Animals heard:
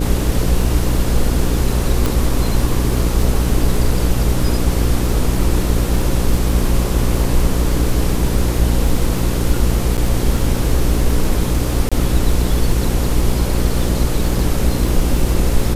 Winter Wren